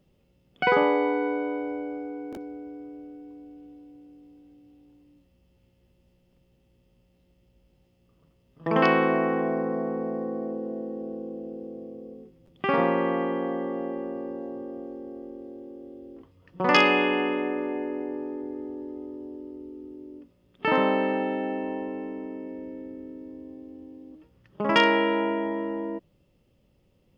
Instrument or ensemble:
electric guitar